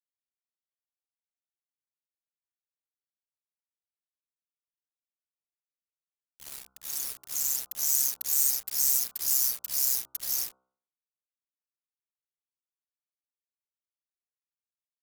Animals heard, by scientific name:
Chorthippus mollis